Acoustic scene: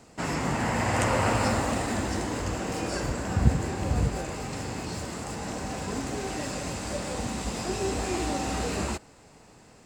street